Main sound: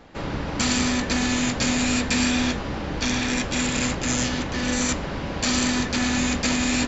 slide rail